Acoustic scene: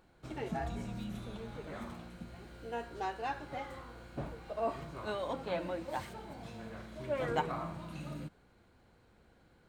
crowded indoor